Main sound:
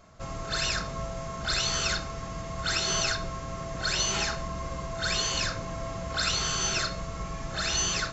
slide rail